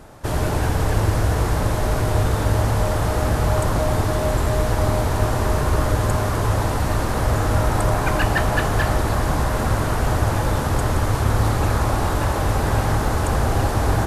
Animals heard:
American Robin